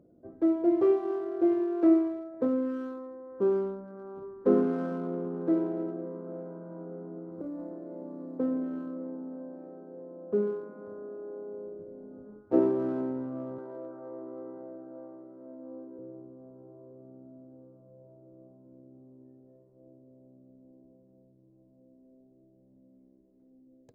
Piano pling
someone who tries to play some tunes. Recorded with ZoomH6.
film, intro, music, outro, piano, short, tune